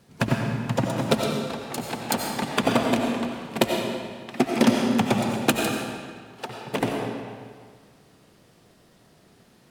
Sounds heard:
mechanisms